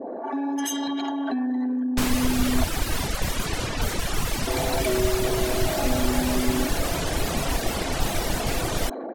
jam with my zither